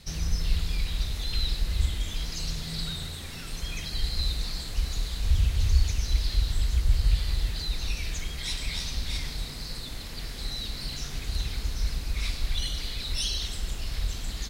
Amphitheatre Morning
Recording of birds at a natural amphitheatre in the Australian bush. Bundanon Estate, New South Wales Australia.
new-south-wales, australian-bush, field-recording, nature, ambiance, australia, forest, birds, autumn